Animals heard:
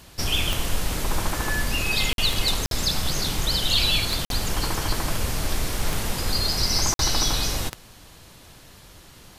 Chestnut-sided Warbler, Downy Woodpecker, Hermit Thrush, Indigo Bunting, Red-eyed Vireo